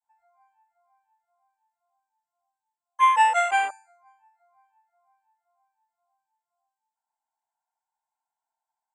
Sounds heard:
ringtone, telephone, alarm